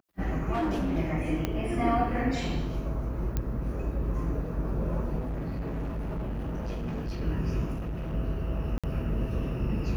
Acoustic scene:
subway station